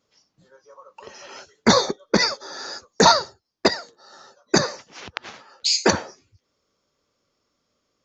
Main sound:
cough